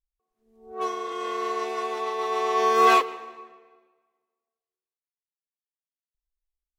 Violin recorded with a Earthworks SR25 microphone and Apogee Ensemble, mixed with the SSL X-Verb reverberation.